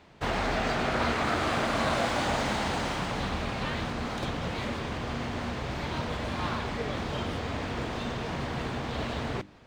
philadelphia parkwaymuseum
Down the street from Independence Hall in Philadelphia recorded with DS-40 and edited in Wavosaur.
independence-hall, field-recording, city, philadelphia